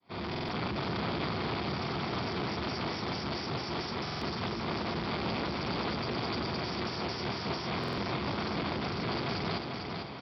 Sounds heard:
insect, wild animals, animal